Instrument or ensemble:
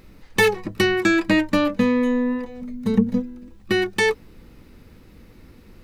acoustic guitar